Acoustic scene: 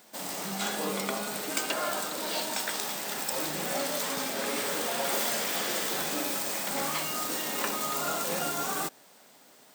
restaurant